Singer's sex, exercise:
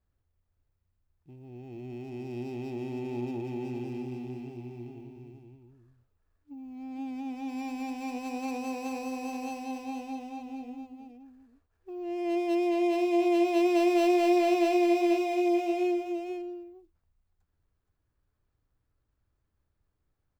male, long tones